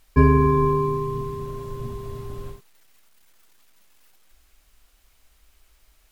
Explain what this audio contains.
Relatively soft impact, glancing blow